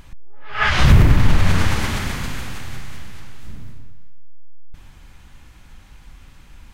Swoosh Explosion
An exploding swoosh sound effect